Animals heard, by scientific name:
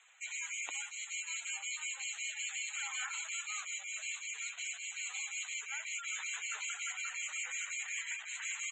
Cicada orni